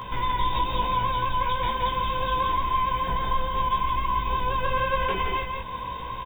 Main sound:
mosquito